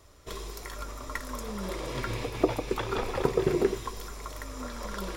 coffee machine ending
Sound of a coffee machine
Kaffeemaschine